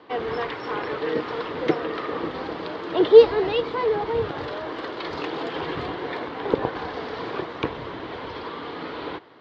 newjersey OC boardwalk mono
Monophonic recording of boardwalk recorded with DS-40 and edited in Wavosaur.
vacation, monophonic